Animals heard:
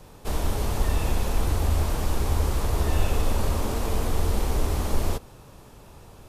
Blue Jay